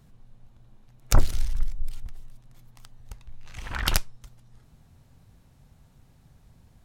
pages flipping
Flipping the pages of a soft cover manual. Recorded with a Neumann TLM 103.
book, flip, flipping, pages